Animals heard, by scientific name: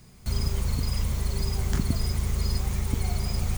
Tettigonia viridissima